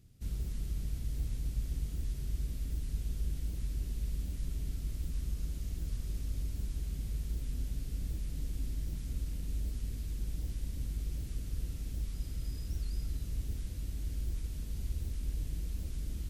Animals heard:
Black-throated Green Warbler